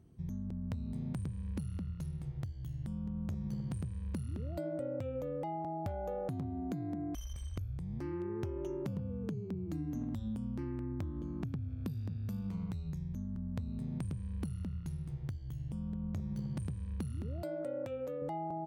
Kicker, Triple Oscillator and Vibed with automation in LMMS
aaunchhu, long-loop, LMMS